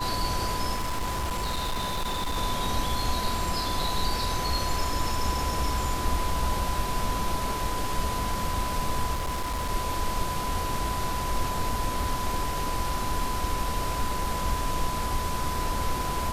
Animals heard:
Winter Wren